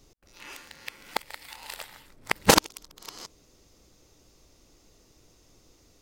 Ice 1 - reverse
Derived From a Wildtrack whilst recording some ambiences
BREAK, footstep, walk, field-recording, winter, frozen, sound, freeze, snow, effect, crack, ice, cold, step, foot, frost